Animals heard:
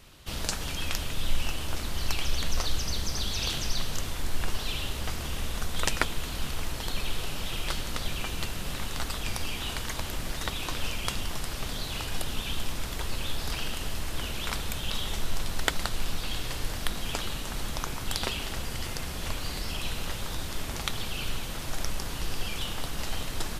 Ovenbird, Red-eyed Vireo